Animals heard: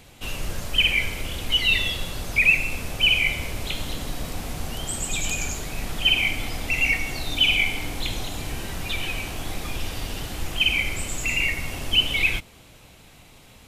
American Robin, Black-capped Chickadee, Red-winged Blackbird, Swainson's Thrush